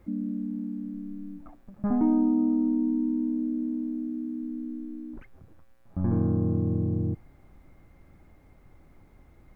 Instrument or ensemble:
electric guitar